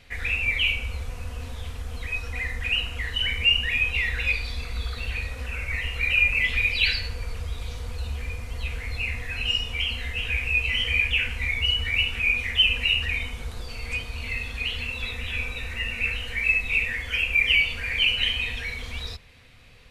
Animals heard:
Hawaii Creeper, Red-billed Leiothrix